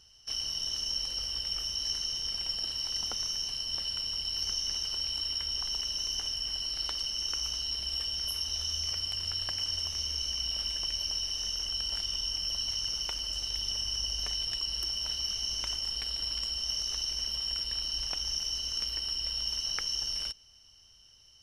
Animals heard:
White-eared Ground-Sparrow